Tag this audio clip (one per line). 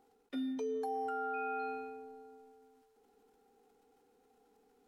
horror
detective
horror-fx
Suspicion
reasoning
horror-effects